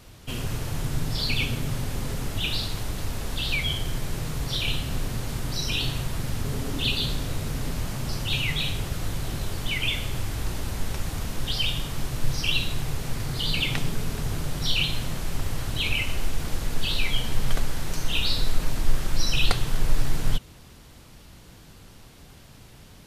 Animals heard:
Red-eyed Vireo, Yellow-rumped Warbler